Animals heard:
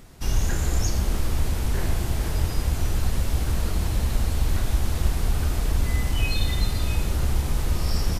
Hermit Thrush, Northern Parula